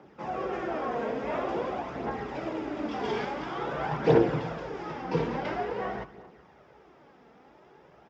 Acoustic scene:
cafe